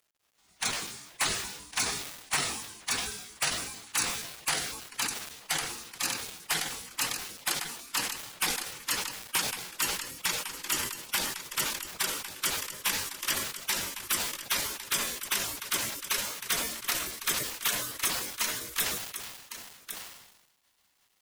Old Clock Pendulum
This is the sound of an old clock and it's pendulum swinging back and forth. Recorded with a Sound Devices MixPre 3ll in stereo with a pair of Audio Technica AT943 microphones.